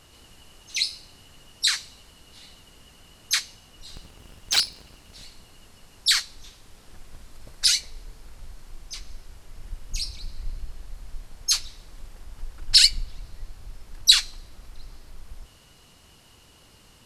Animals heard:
Black-headed Saltator